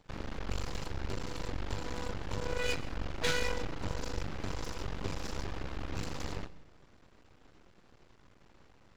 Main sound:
slide rail